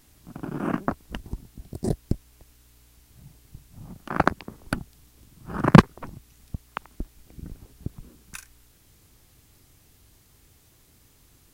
touching a scissors
perception, contact-mic, ambient